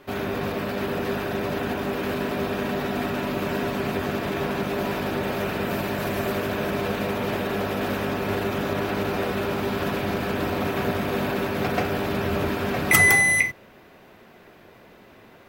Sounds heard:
microwave